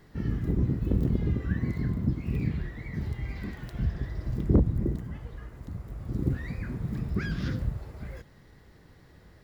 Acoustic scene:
residential area